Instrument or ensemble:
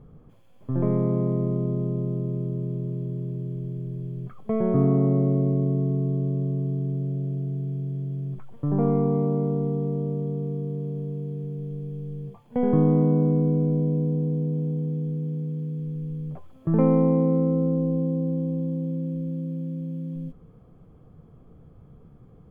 electric guitar